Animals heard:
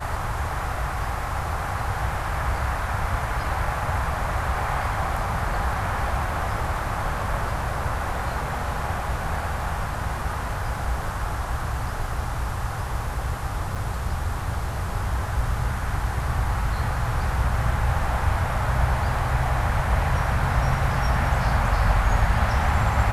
Song Sparrow